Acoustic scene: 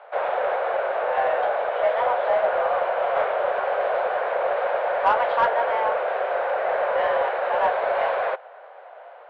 subway